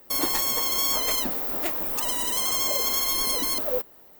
Mosquito and Fly
the sounds of a mosquito and flies on the window
fly, cheep, squeak